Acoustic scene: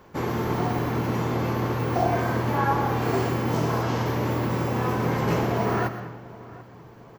cafe